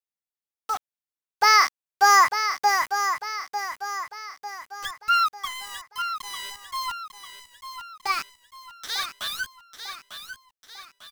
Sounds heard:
speech, human voice